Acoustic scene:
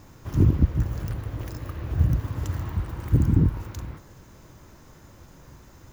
street